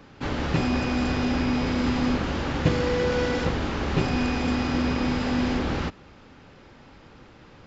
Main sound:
slide rail